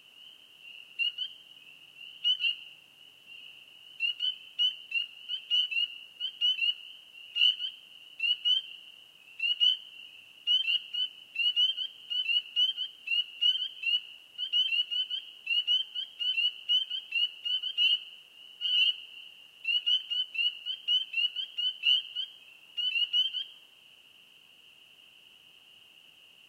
Spring peepers, medium close perspective, good stereo effect. A distant fog horn is barely audible. Recorded in northern Michigan, U.S.
field-recording, frogs, nature, spring-peepers